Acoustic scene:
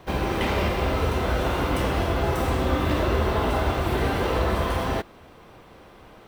subway station